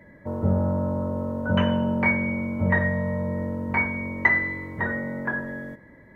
Melodic piano released as part of an EP.
melodic, piano